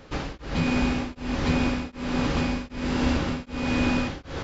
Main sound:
slide rail